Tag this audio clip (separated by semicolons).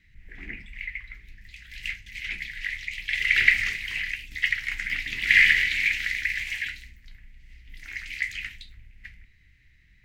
clean; cleaning; dust-cloth; dustcloth; extracted; water